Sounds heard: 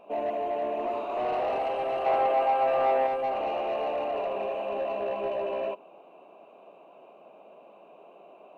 singing, musical instrument, human voice, music